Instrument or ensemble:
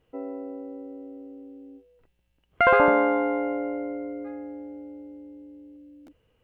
electric guitar